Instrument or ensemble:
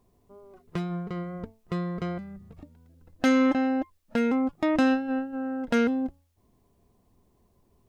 acoustic guitar